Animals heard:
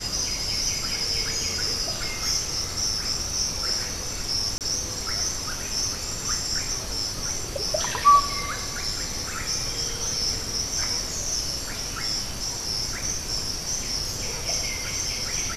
Great Antshrike, Russet-backed Oropendola, Undulated Tinamou, White-winged Becard, unidentified bird